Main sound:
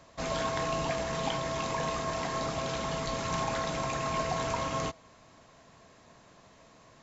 pump